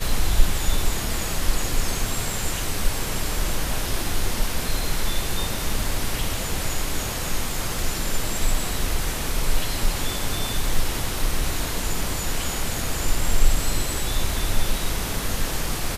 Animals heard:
Golden-crowned Kinglet, Mountain Chickadee, Western Tanager